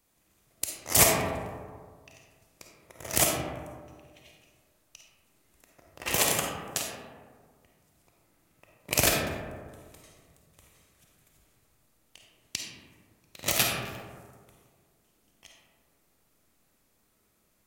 A stereo recording of lighting a fire with a modern version of a flint and steel. After about 41s the kindling fires up and the previously unsuccessful particles fizzle vigorously. Rode NT-4 > FEL battery pre-amp > Zoom H2 line in.
fire, firesteel, fizzle, flint, pyro, sparks, stereo